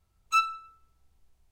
violin spiccato E5
spiccato, violin